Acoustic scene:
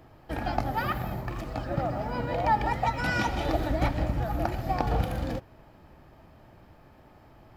park